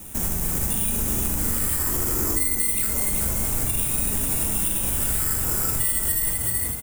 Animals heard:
Black-capped Chickadee, Black-throated Green Warbler, Hermit Thrush, Red-eyed Vireo